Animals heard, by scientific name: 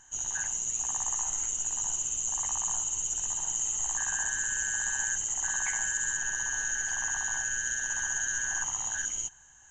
Phyllomedusa sauvagii, Pithecopus azureus